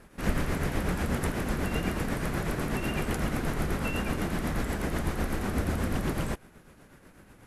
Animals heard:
Tufted Titmouse